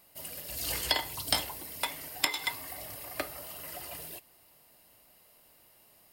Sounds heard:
cutlery dishes, running water